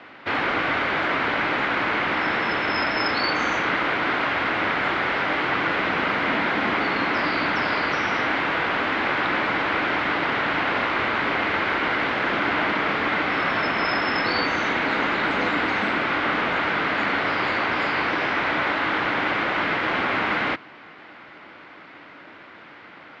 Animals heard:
Black-throated Blue Warbler, Black-throated Green Warbler, Blackburnian Warbler, Ovenbird